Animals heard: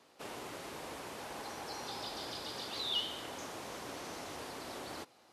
Northern Waterthrush, Yellow-throated Vireo